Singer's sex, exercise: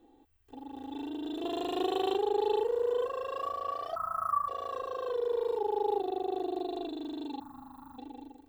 female, scales